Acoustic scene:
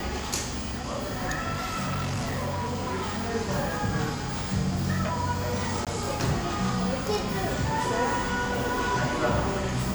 cafe